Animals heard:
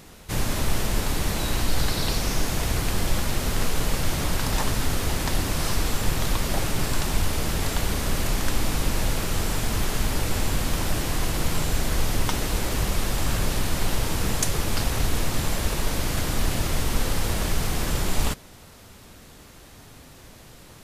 Black-throated Blue Warbler